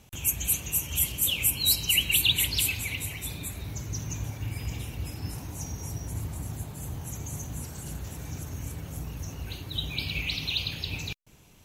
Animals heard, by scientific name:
Yoyetta celis